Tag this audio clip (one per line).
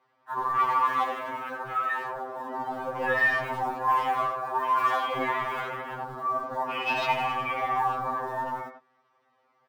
scream
funfair
roller-coaster